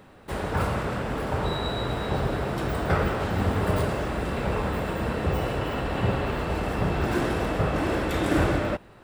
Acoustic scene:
subway station